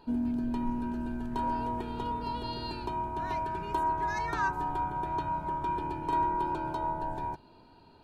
Steel Tongue Drum played by Cicada near Lake Michigan
It makes some lovely sounds.
beach, steel, xylophone-like, drum